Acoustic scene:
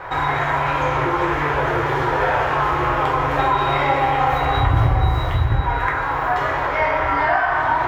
subway station